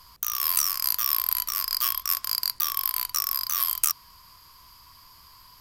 lasers (foley) 1-2
Laser shooting (Foley)
laser, shooting